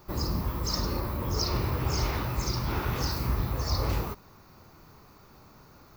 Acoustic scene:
park